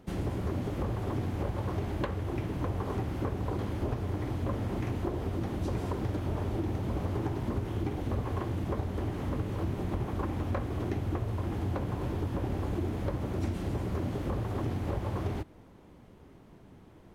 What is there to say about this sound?
Recording made using the ZOOM H2n handy recorder. Sound/noise of escalator stairs, good for any scene filmd in subway.
city, escalator, metro, panska, stairs, subway, tube